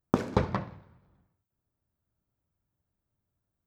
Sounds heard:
fireworks, explosion